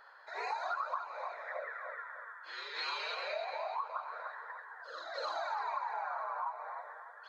a lo fi aural interpretation of an alien landscape.....circa 1950.
sci-fi, alien-landscape, b-movie, 50s, alien-effects, spaceship, alien-fx